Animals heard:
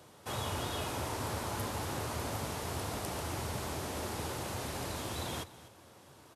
Veery